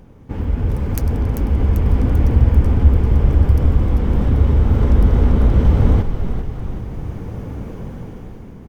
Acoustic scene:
car